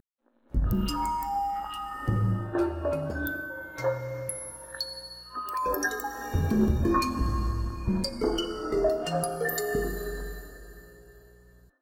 created from an emx-1